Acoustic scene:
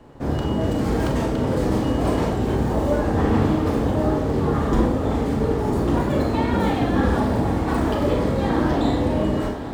crowded indoor